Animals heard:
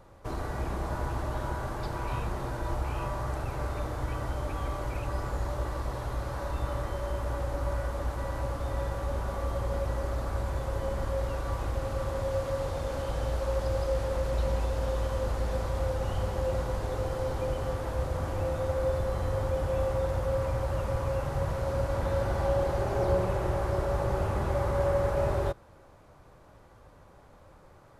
Great Crested Flycatcher